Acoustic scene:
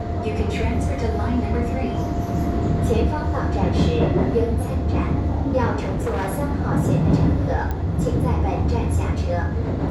subway